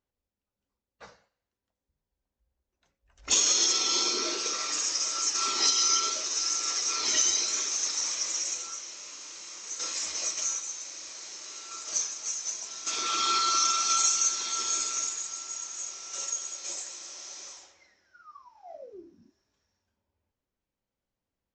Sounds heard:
light switch, vacuum cleaner